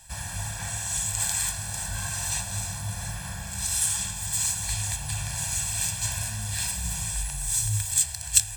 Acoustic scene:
elevator